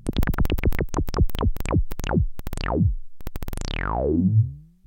analog burbles
Deep and noisy weirdness from a Nord Modular synthesizer.
nord, synth, splat, modular, weird, digital, sound-design, synthesis